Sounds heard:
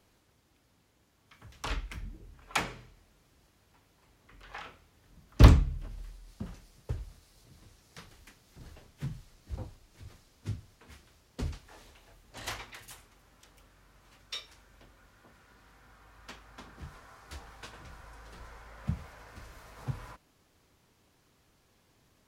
door open close, footsteps, window open close